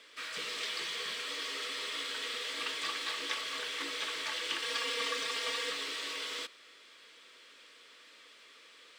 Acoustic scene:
restroom